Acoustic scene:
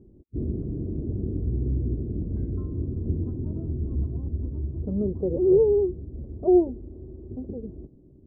car